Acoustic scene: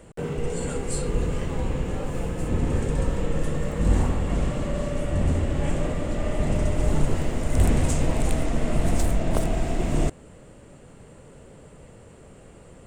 subway